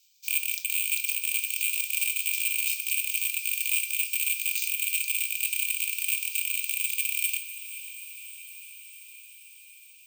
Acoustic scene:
subway